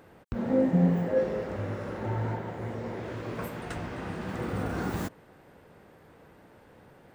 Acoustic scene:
elevator